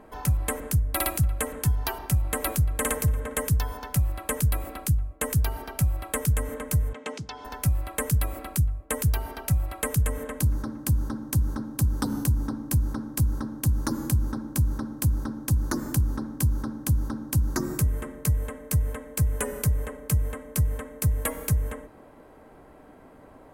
Big Room House Loop
just a big room drop loop with different variations and such.
You Don't have to, but its the most you could do :)
bounce, house